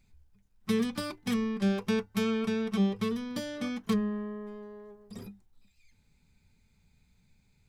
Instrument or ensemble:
acoustic guitar